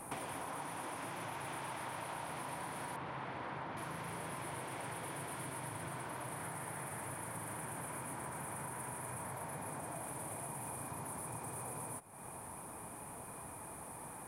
Cricket at the road
Recording of the Prague ambiance in the evening.
Recorded at night in august, on the Prague periphery. Crickets, cars, trams, sirens.
Recroded with Sony stereo mic on HI-MD.
praha, night, evening, city, amb, prague, cricket